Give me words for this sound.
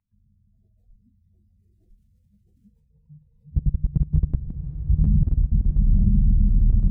Following the Events
Triple OSC transformed notes with echo effect.
Mixed in Audacity.
ambient, wave, events, evil, darkwave, scorn, bass, fx, raw, following, ambiance, dusk, effect, osc, cavern, cavernous, modulate, odds, darkness, glitch, dark, sorrow, dull